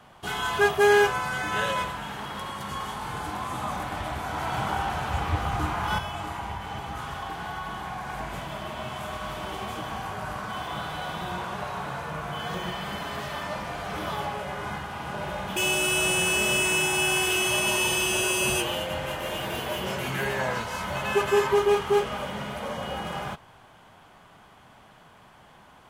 This is when 12am hit on New Years Eve in Hollywood, CA along the blvd. This is recorded from inside a vehicle as it rolled along for about a half mile.